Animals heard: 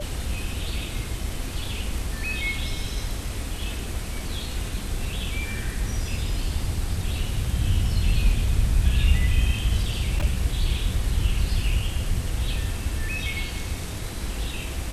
Red-eyed Vireo, Wood Thrush